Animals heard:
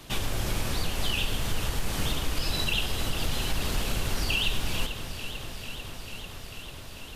Indigo Bunting, Red-eyed Vireo